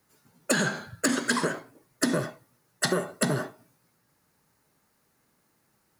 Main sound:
cough